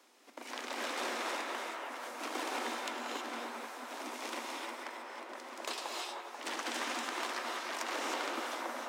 03 hard plastic bag; close
Close; open space; farm
loud plastic bag
open, space, Close, farm